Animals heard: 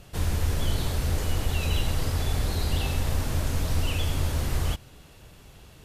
Hermit Thrush, Red-eyed Vireo